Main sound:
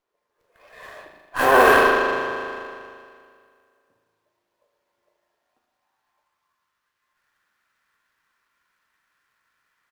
sigh